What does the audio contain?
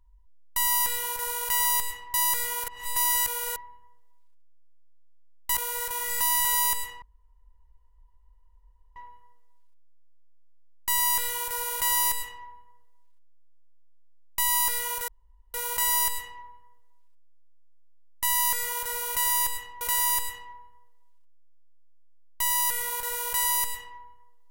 Heart Monitor Beep Loop
Heart Rate Monitor Beep Loop. I created this 10-minute sound based on a hospital Heart Rate Monitor machine, for people who find this sound relaxing. In my studio, using a KORG X-50 Synthesiser I have matched the frequency of the tones and the timing and texture of the sound as closely as I could to a real heart rate monitor machine. Use headphones and immerse into a tranquil state of consciousness as your brain entrains with this sound. Helps to lower heart rate and blood pressure, promotes a relaxed state.
Beat, Calming, Relaxing